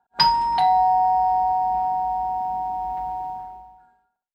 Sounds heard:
doorbell, door, domestic sounds and home sounds, alarm